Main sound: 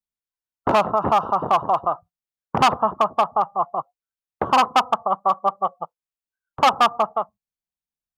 laughter